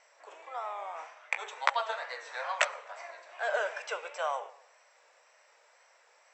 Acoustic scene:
cafe